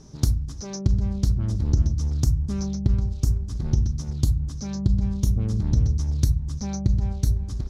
Pattern1var2 Loop2
Just playing around created this loop in Reason 8.
Contains a simple drum pattern that was mashed up through some distortion effects and a few simple notes from a monophonic pseudo-analogue synth.
120 bpm.
120bpm, beat, loop, pseudo-analogue, Reason-8